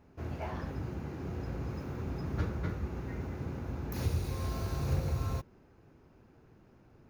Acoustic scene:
subway